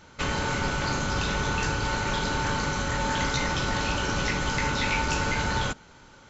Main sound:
pump